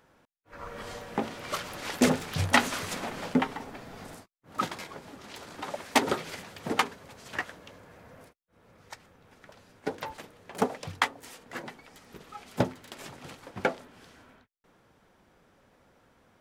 Auto Rickshaw - Getting In, Getting Out, Getting In
Bajaj Auto Rickshaw, Recorded on Tascam DR-100mk2, recorded by FVC students as a part of NID Sound Design workshop.
Autorickshaw, Ric, Rick, Auto, Richshaw, Tuk, India